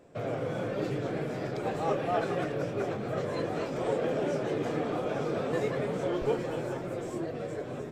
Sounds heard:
crowd, human group actions